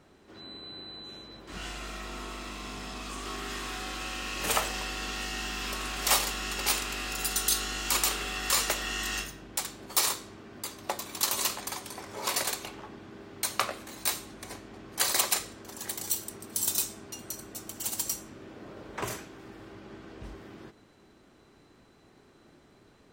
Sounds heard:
coffee machine, cutlery dishes, wardrobe drawer open close